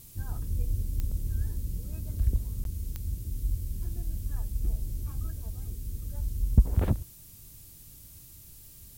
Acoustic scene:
car